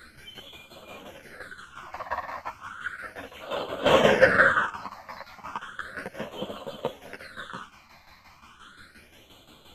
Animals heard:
Apapane, Hawaii Akepa